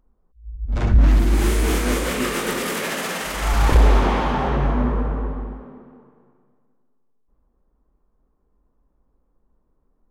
GASP Spacecraft Takeoff
Sound FX for a spacecraft taking off and flying away.
Alien, FX, Spaceship, Takeoff